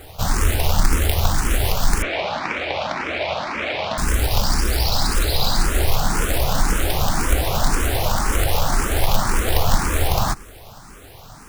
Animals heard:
Pine Warbler